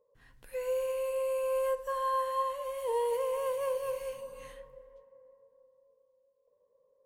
high female vocal singing "breathing"
Me singing "breathing". Compression, eq adjustments and reverb added. 90bpm 4/4 time.
Thank you for remembering to credit to Katarina Rose in your song/project description. Just write "vocal sample by Katarina Rose" in the project description. It's as easy as that!
Recorded in Ardour, using a t.bone sct-2000 tube mic, and edirol ua-4fx recording interface. Added compression, reverb, and eq adjustments. Any squeaking sounds present are only on the streamed version; the downloadable clip is high quality and squeak-free.